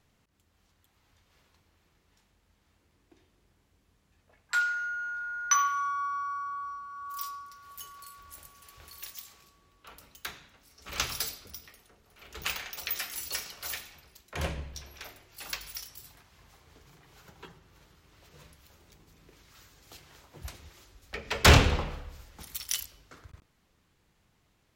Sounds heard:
bell ringing, door open close, footsteps, keychain